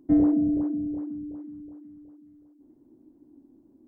MACHADO JOANNA 2018 2019 GONG
I generated two risset drum track with different frequence decay and amplitude. I add a pluck radial effect. On the first track i add a strong reverberation effect to change all the song. I accelerated the second track. And then i create a gong noise ringtone